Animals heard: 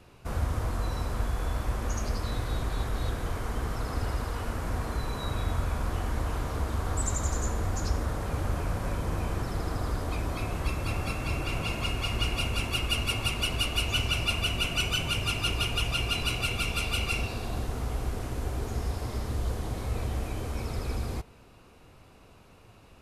Black-capped Chickadee, Eastern Towhee, Northern Flicker